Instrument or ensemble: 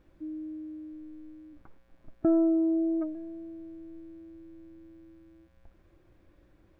electric guitar